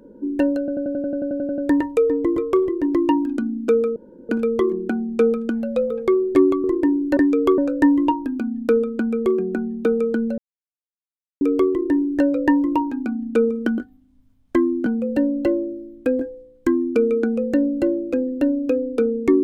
Ranaat (ระนาด) 2
Sample of ranaat (ระนาด) instrument. Unknown studio microphone, no stereo. Record for iOS app 2010.09.28.
ranaat, south-east-asia